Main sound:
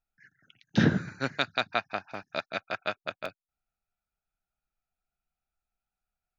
laughter